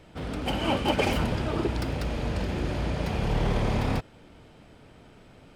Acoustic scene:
street